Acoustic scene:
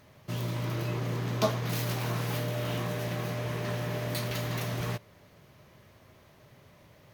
kitchen